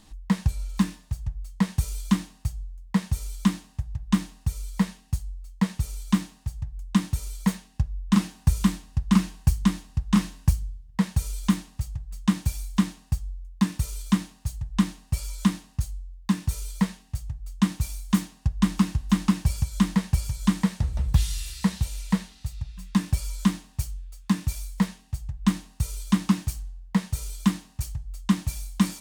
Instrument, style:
drum kit, afrobeat